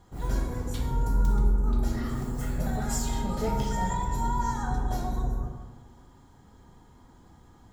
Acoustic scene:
car